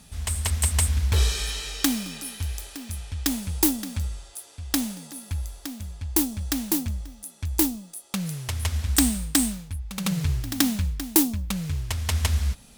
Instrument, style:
drum kit, neworleans